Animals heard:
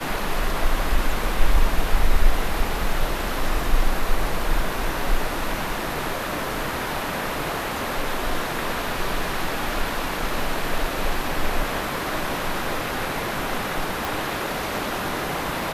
American Pipit